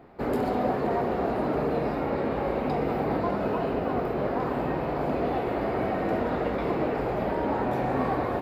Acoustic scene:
crowded indoor